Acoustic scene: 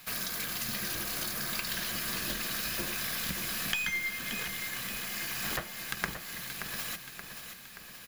kitchen